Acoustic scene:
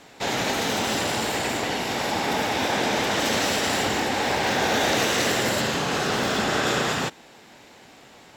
street